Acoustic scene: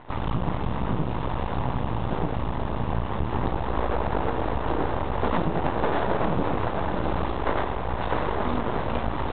subway